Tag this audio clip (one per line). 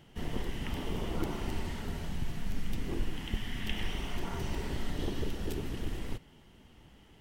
bridge
cable
contact
contact-microphone
field-recording
Fishman
Golden-Gate-Bridge
piezo
sample
sony-pcm-d50
V100
wikiGong